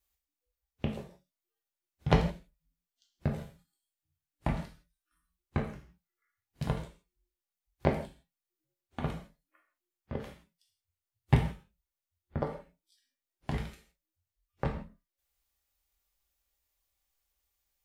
Footsteps Wood
The sounds of footsteps on wood.
This sound was made as part of a college project, but can be used by anyone.
wood, footstep, walking